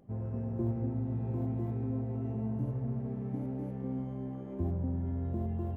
After (no drums version)
ambient, calm, chillout, choir, downtempo, drama, electronic, female, music, relaxing, romantic, singing, strings, vocals